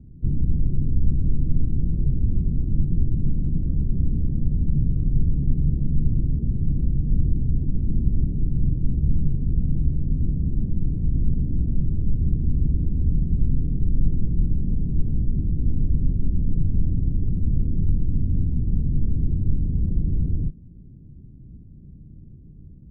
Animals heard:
Black-throated Blue Warbler, Ovenbird, Red-eyed Vireo